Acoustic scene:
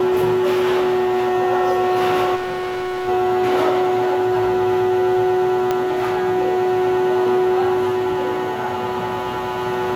cafe